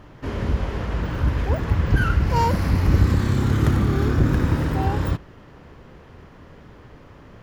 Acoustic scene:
street